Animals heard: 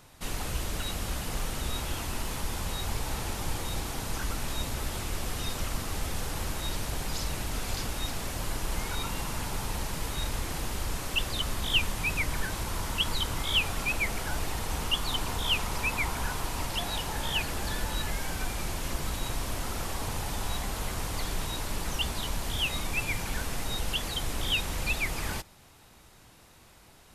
Pygmy Batis, Spotted Morning-Thrush